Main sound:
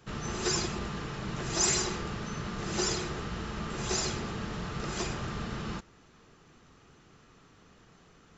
slide rail